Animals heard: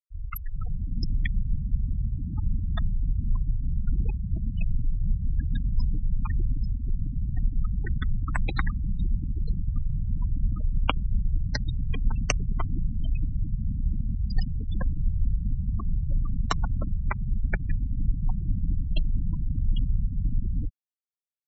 Black-throated Blue Warbler, Blackburnian Warbler